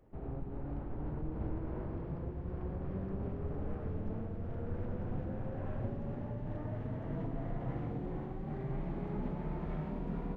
Abstract Spaceship A01, Ascending
Audio from my new sound effects library - "Abstract Spaceships" - with various spaceship sounds created without using jet plane recordings. Several metal tins were scraped with a violin bow, combined together, and pitch shifted to create this ascending spacecraft sound.
An example of how you might credit is by putting this in the description/credits:
The sound was recorded using a "H6 (XY) Zoom recorder" on 27th January 2018.